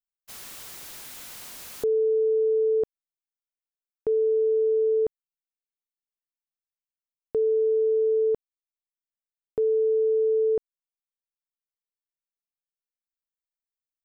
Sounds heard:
telephone, alarm